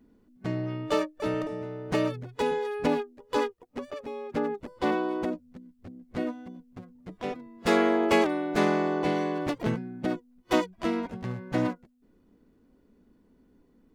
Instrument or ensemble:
acoustic guitar